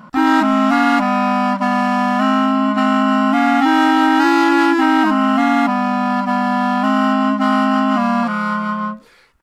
Gypsy 2 Mix
From a recording I'm demoing at the moment.2 clarinet parts mixed together. Part of a set.Recorded in Live with Snowball Mic.
group, melody, clarinet